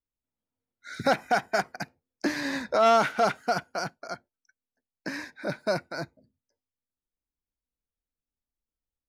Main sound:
laughter